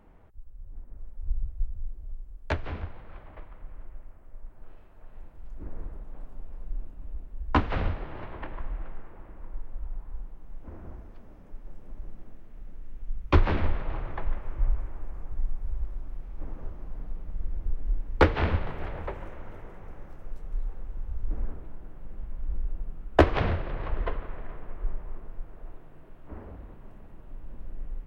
Recorded 70mm salute cannons at a distance of about a half a mile. The battery of cannons in near a river in a valley on the Hudson River.
cannon, military, explosion